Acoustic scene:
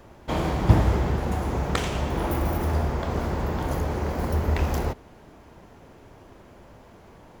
subway station